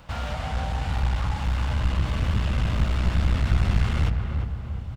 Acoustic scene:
subway station